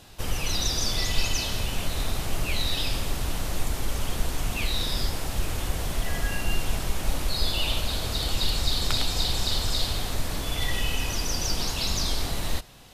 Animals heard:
Chestnut-sided Warbler, Ovenbird, Red-eyed Vireo, Wood Thrush